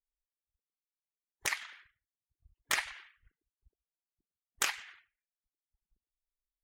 Whip Cracks Sound Pack
More whip cracks for you Western fanatics. Hope you like them, they do seem to sound pretty good in my opinion.
western, pop, snap